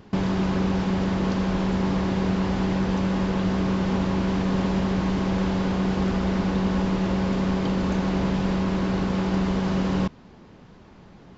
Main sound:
pump